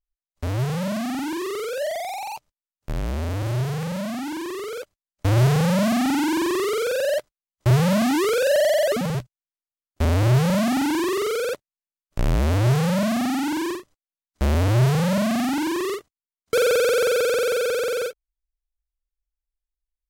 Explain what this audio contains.
classic 8 bit SFX I made for a video game animation. At then end there's a bunch of sweeps as I tried to record the exact sweep I needed.
Coins, jumps, sweeps, sparkles, running
video, jumps, 8, game, running, nes, tones, bit, coins